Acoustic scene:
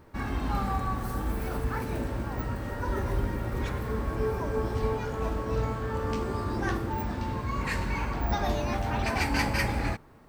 park